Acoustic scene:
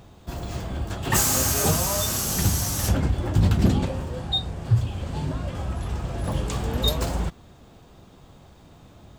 bus